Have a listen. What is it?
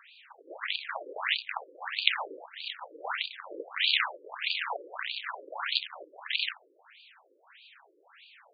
Leaves Crunching
Leaves being crunched on ground.
Walking, Leaves